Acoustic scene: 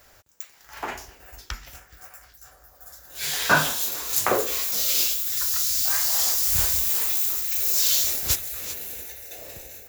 restroom